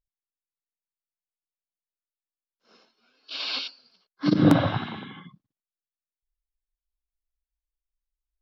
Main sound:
sigh